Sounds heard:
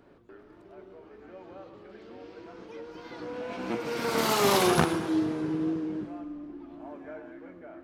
motorcycle, engine, motor vehicle (road), vehicle